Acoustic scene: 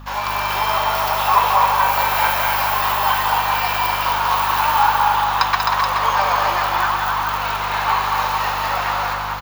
restaurant